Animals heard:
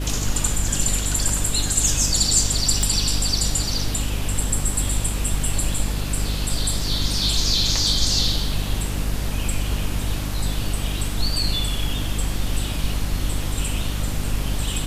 Eastern Wood pewee, Ovenbird, Red-eyed Vireo, Unknown